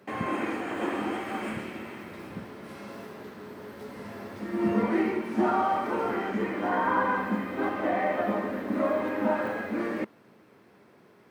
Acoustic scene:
subway station